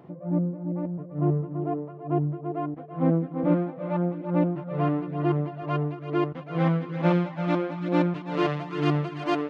a rythmic pad with a filter opening.
pad, synth